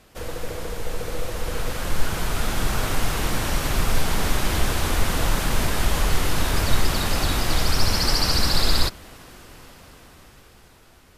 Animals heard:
Ovenbird, Pileated Woodpecker, Pine Warbler